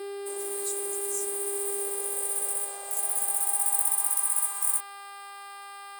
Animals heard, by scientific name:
Tettigonia viridissima